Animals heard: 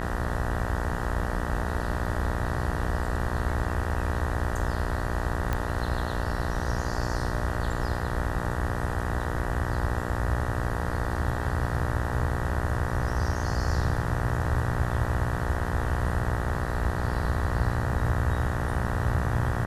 American Goldfinch, Chestnut-sided Warbler